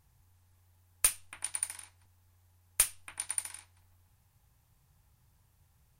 pencil falling.
fall, falling, Pencil